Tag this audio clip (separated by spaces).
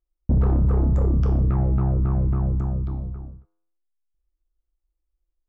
110 808 909 acid bass bounce bpm club dance dub-step effect electro electronic glitch glitch-hop hardcore house noise porn-core sound sub synth techno trance